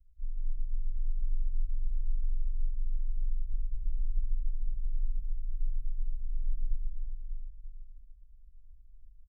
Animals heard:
Chinese Hwamei, Hawaii Amakihi, House Finch